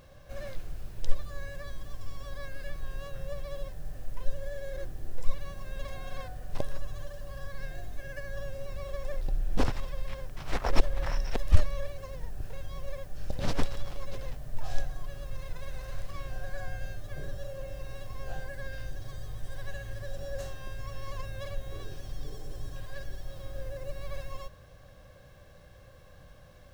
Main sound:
mosquito